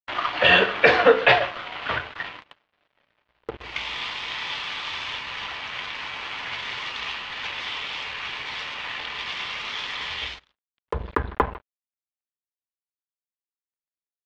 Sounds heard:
running water, toilet flushing